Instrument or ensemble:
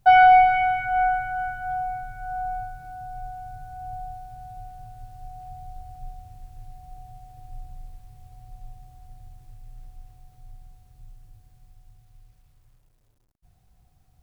grand piano